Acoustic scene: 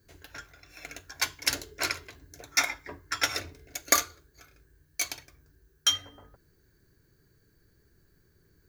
kitchen